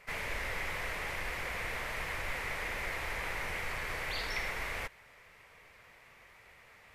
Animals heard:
Acadian Flycatcher